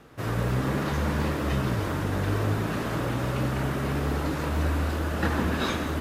Sound of the city
Sounds of city of Pisa (Italy) 31/08/2017.
Cras, motorbikes, people, an aeroplane, pigeons, and then so...
cars, soundscape, italy